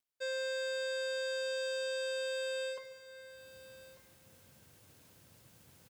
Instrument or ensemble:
accordion